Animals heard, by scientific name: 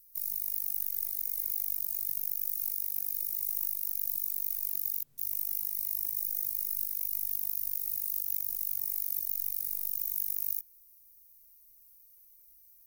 Roeseliana ambitiosa